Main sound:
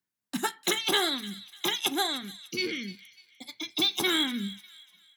throat clearing